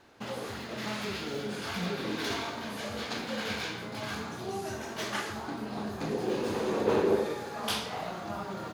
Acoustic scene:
cafe